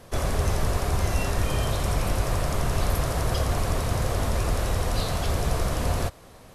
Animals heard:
Gray Catbird, Wood Thrush